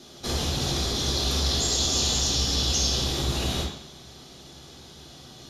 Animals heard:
Black-capped Chickadee, Ovenbird, Red-eyed Vireo, Veery